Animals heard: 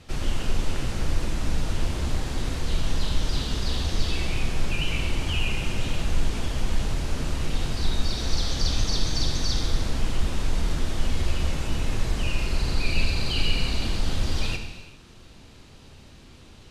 American Robin, Ovenbird, Pine Warbler, Red-eyed Vireo, Veery